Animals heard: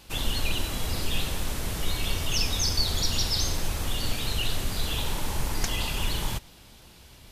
Indigo Bunting, Red-eyed Vireo, Yellow-bellied Sapsucker